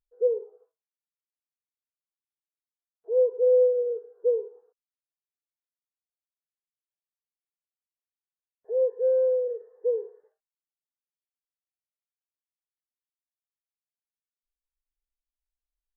Isolated chant of a common pigeon